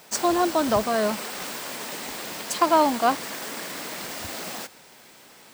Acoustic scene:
park